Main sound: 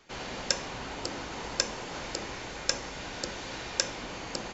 valve